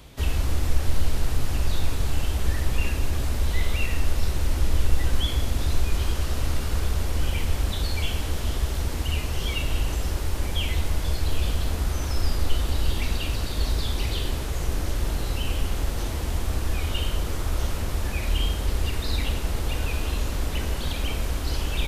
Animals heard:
Ovenbird, Red-eyed Vireo